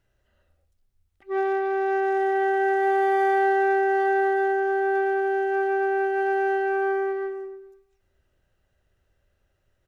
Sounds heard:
wind instrument and woodwind instrument, musical instrument, music